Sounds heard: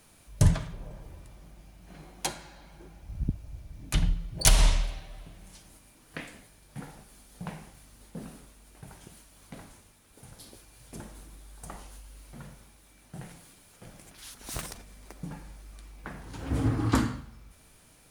door open close, footsteps, wardrobe drawer open close